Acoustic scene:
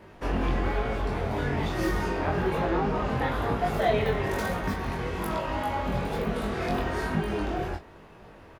crowded indoor